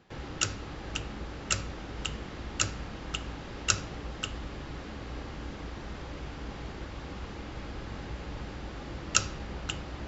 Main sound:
valve